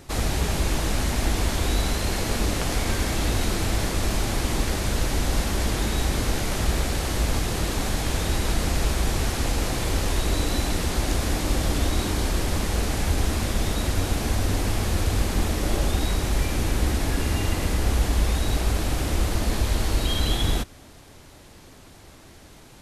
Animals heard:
Eastern Wood-Pewee, Wood Thrush